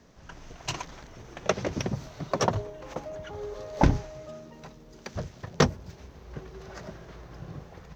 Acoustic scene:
car